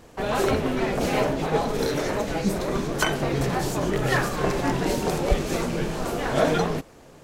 Crowded Bar - Ambient Loop
An ambient loop I created. Will loop seamlessly.
Ambience, Bar, Busy, Crowd, Drinks, Glasses, Large, Noisy, People, Restaurant